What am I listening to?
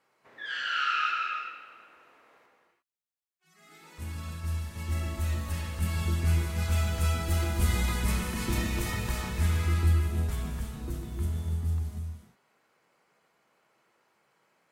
CAR BRAKING
Listen the car breaking